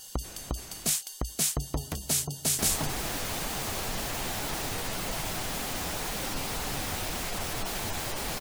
More drum loops made freeware drum machine with temp indicated in tags and file name if known. Some are edited to loop perfectly.
loop, bpm, 85, drum